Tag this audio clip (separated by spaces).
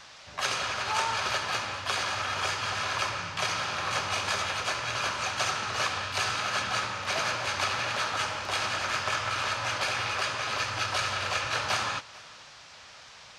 muyu sticks biangu Chinese tanggu tluo traditional heterophonic paigu yaogu bofu drums drum Huapengu bayin Xian Dagu field-recording Asia percussion